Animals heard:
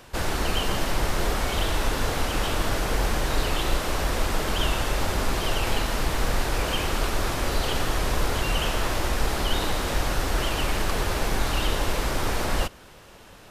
Red-eyed Vireo